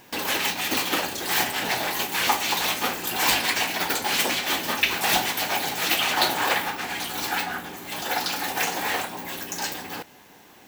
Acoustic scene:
kitchen